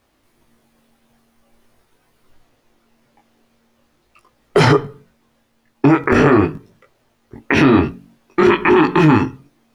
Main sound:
throat clearing